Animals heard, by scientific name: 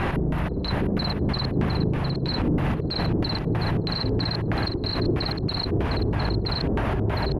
Acheta domesticus